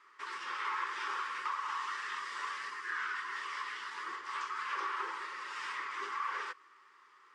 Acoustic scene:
restroom